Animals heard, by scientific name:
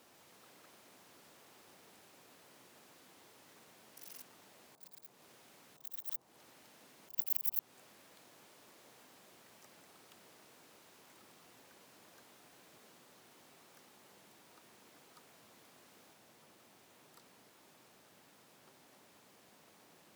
Antaxius chopardi